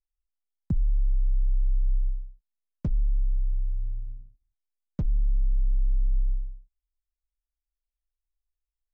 I had used FL Studio 11's 3xOsc to make these. In the piano roll I used the note slider and note properties (like Cutoff, velocity, and Resonance) to modify each body of the kicks. They're all in C so there shouldn't be any problems in throwing it into a sampler and using it. BE SURE to msg me in any song you use these in. :D